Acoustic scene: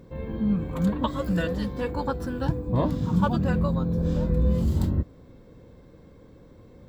car